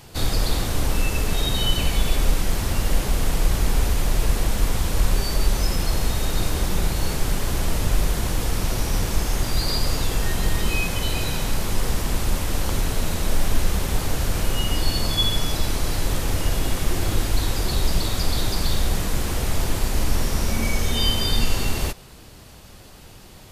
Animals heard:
Black-throated Green Warbler, Eastern Wood pewee, Hermit Thrush, Ovenbird, Wood Thrush